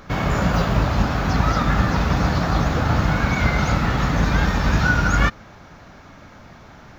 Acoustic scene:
residential area